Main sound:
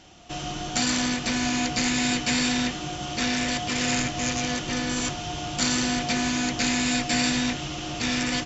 slide rail